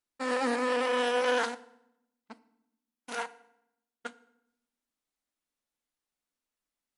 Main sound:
insect buzz